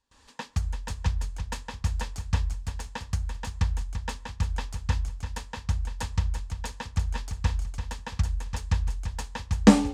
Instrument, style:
drum kit, afrobeat